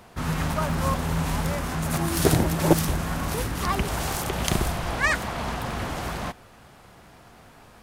20211013 RiuBesòsCanZam Traffic Nature Humans Water Complex Chaotic
Urban Ambience Recording at Besòs River by the riverbank, opposite Can Zam, Barcelona, October 2021. Using a Zoom H-1 Recorder.
Traffic, Nature, Humans, Complex, Water, Chaotic